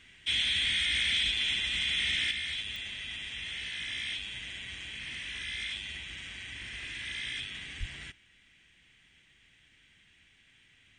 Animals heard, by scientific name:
Psaltoda mossi